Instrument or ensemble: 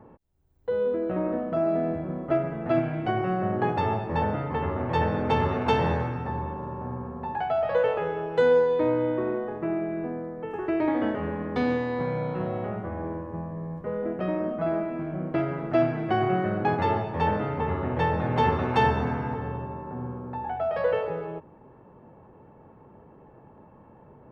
solo piano